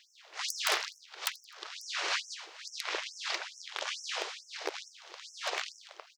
Soft walking through very dry leaves and twigs
autumn, branches, dry, fall, feet, field-recording, footstep, footsteps, forest, leaves, nature, outdoors, path, step, steps, twigs, undergrowth, walk, walking, woods